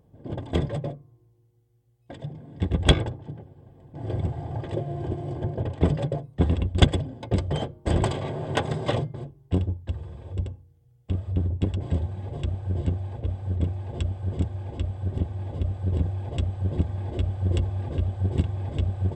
Contact mic on a printer. Printing a test page.